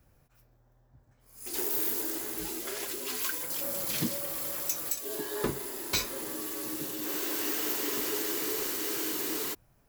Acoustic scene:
kitchen